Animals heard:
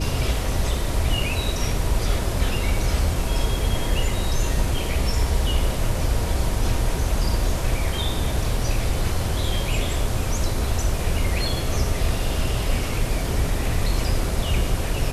Gray Catbird, Song Sparrow